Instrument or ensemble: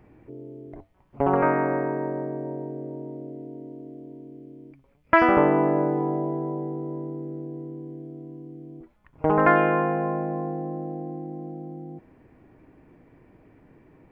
electric guitar